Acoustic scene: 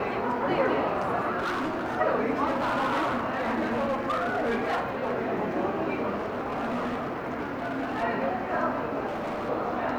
crowded indoor